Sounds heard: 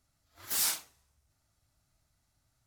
fireworks, explosion